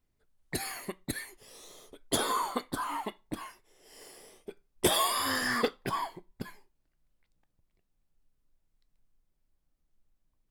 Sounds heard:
cough, respiratory sounds